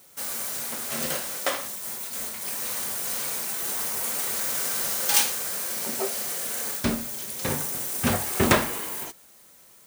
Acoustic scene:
kitchen